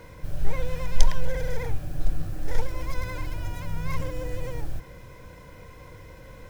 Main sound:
mosquito